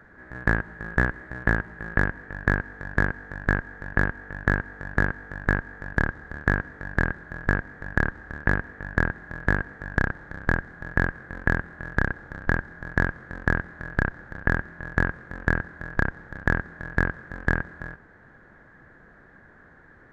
This is the main-bassline that you need, if you wanna create or mix the electro-track "Happy Siren". This bassline fits to the next two Synths!!!
120, bassline, bpm, delay, electro, electro-house, house, minimal, synth